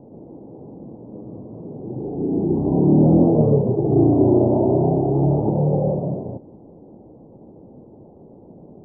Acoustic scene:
street